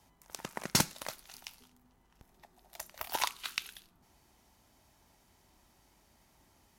Bell pepper squeezing
Foley used as sound effects for my audio drama, The Saga of the European King. Enjoy and credit to Tom McNally.
This is the sound of me squeezing a ripe, raw bell pepper in my bare hand. There's a lovely wet implosion sound and some squishing that would work well for some over-the-top gore or fleshy explosions.
bell-pepper, crush, gore, head-explode, pepper, squash, squelch, squish